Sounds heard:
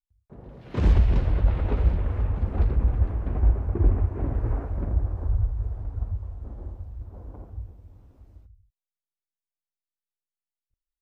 thunder, thunderstorm